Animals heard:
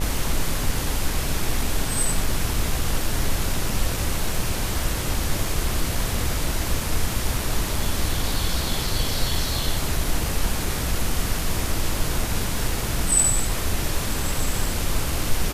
Golden-crowned Kinglet, Ovenbird